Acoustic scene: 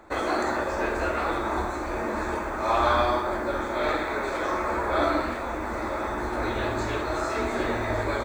cafe